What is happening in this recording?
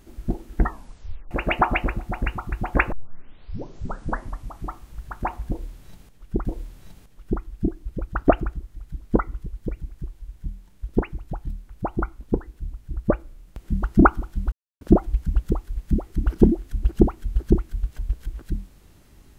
Wobbly Plastic Disk
Wobble sounds made by a DVD.
Recorded with a Zoom H2. Edited with Audacity.
Plaintext:
HTML: